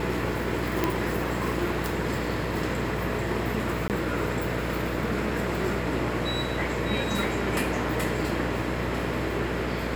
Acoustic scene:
subway station